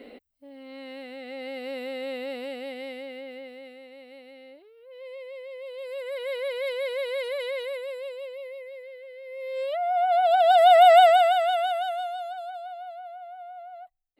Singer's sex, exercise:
female, long tones